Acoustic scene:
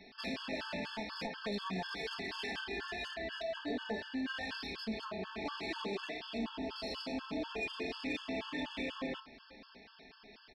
restaurant